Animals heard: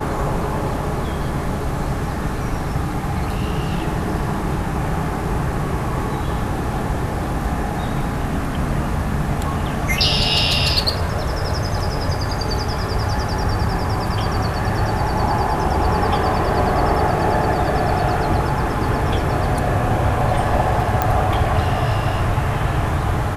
Red-winged Blackbird